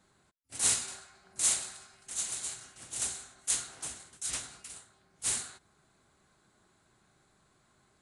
I did this by rattling a pet pen - one of those fold-out railing things you use to keep pets such as rabbits enclosed. I was doing it for a video of some rioters shaking and pushing over some hoarding on riot police. The final sound is louder. I did this by throwing the railings onto a pile of newspapers. recorded on my ipod touch using a blue mikey microphone. I took the recording down an octave on cubase to make it sound bigger.